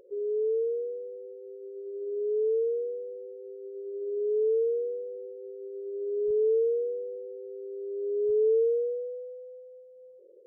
I made a sort of ringing sample in Adobe Audition, then applied an echo effect to it.